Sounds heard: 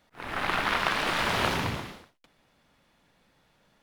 waves and surf, ocean, water